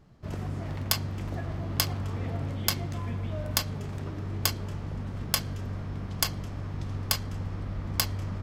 Brussels Pedestrian Crossing Lights Sound
A street crossing in Brussels. Tic tac.
Recorded with Zoom H2. Edited with Audacity.
clicking, signal, tack